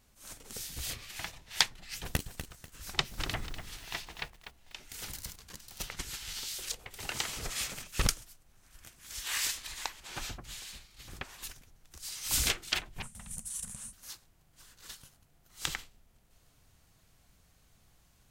Leafing through papers
Leafing through some papers.